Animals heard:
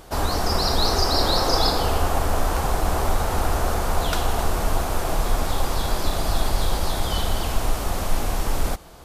Common Yellowthroat, Ovenbird, Red-eyed Vireo